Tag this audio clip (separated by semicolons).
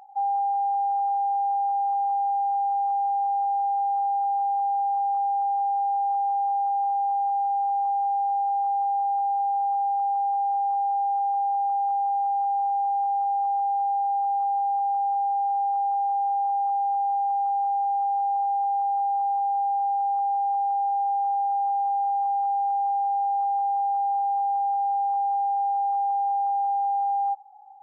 electric; sound; synthetic